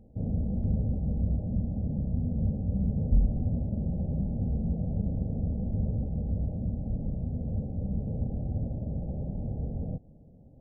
ELEMENTS EARTH 02 Earth-Rotation
Sound created for the Earth+Wind+Fire+Water contest
synthesised sound with 3 noise waveforms
(used 3 layered synths: Xhip, Foorius and polyiblit)
3 different filter types move slowly modulated via lfo
Each was delayed, panned and reverberated separately
Attempt to simulates the movement of the earth,
its spin seen from a far perspective
This could be in handy for documentary scoring
ambient, background, drone, element, noise, soundscape